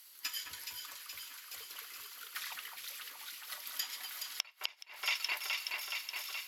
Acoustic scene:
kitchen